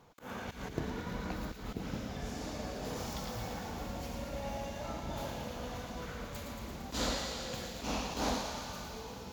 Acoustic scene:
crowded indoor